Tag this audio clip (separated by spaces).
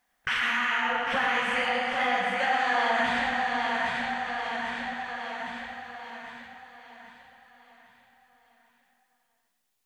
variety synth crushed gritar distort bit guitar blazin